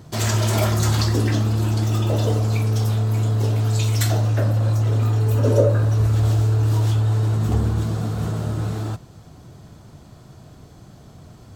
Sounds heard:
toilet flushing